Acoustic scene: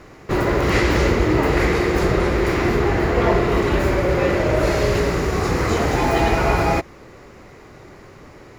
subway station